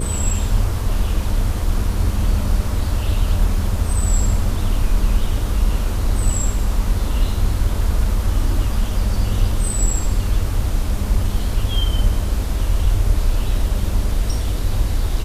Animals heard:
Hermit Thrush, Red-eyed Vireo